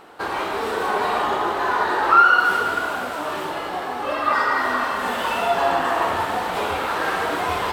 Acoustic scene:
crowded indoor